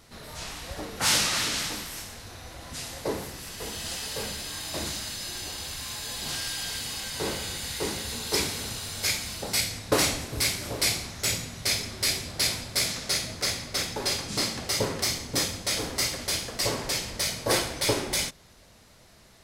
Construction Site Ambience in Thailand
Construction Site Ambience recorded in Thailand
Ambience, Construction, Site, Thailand